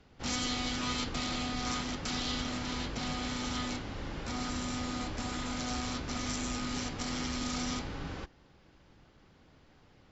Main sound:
slide rail